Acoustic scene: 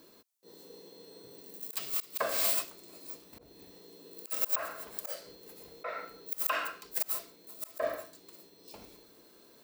kitchen